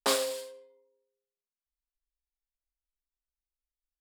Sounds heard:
snare drum, drum, percussion, musical instrument, music